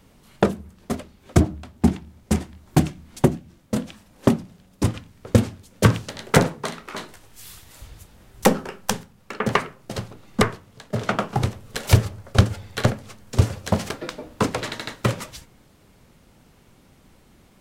Footsteps Wooden Stairs 3
I'm walking up or down wooden stairs. A bit of wooden cracking can be heard. Recorded with Edirol R-1 & Sennheiser ME66.
running, run, walk, stairway, footsteps, staircase, cracking, stair, wood, feet, stairs, walking, old, wooden, foot, steps